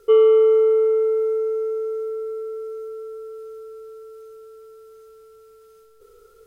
Sample of a demung key from an iron gamelan. Basic mic, some compression, should really have shortened the tail a bit. The note is pelog 5, approximately an 'A'
demung, gamelan, pelog